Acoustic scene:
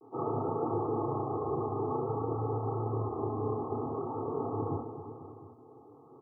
street